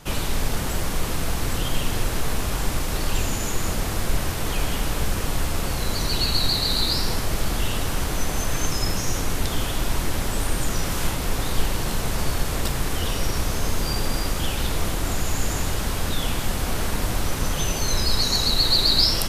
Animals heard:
Black-capped Chickadee, Black-throated Blue Warbler, Black-throated Green Warbler, Red-eyed Vireo